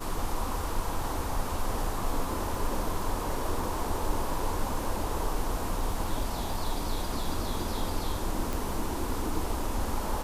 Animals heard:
Ovenbird